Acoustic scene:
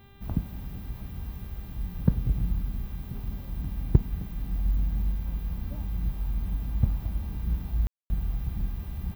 residential area